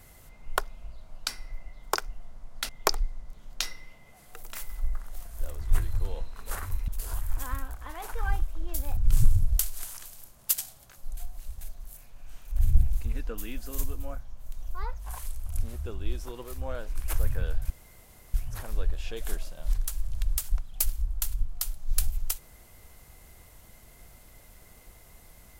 stan backyard banging
my son banging on various things in the backyard
strike, ting, tink, clank, metallic, impact, bang, bonk, ping, hit, metal, percussion, clang, thud